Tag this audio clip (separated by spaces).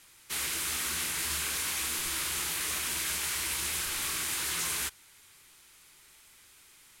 shower bathroom water bath bathtub drain drip